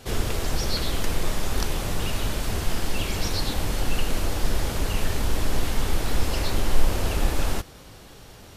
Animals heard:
Black-capped Chickadee, Red-eyed Vireo